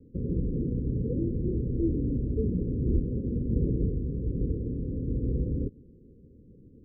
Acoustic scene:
bus